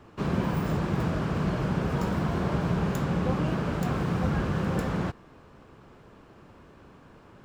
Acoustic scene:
subway